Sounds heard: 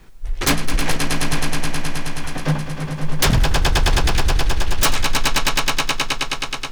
slam, door, domestic sounds and home sounds